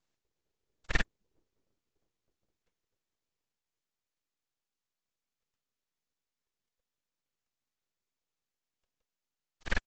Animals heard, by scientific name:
Pholidoptera transsylvanica